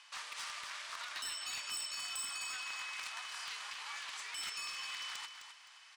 footsteps medium crowd ext gravel park good detail
crowd, ext, footsteps, gravel, medium, park